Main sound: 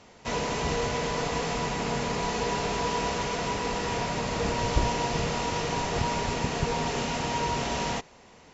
fan